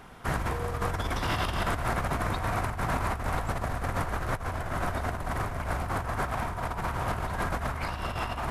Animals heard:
Mourning Dove, Red-winged Blackbird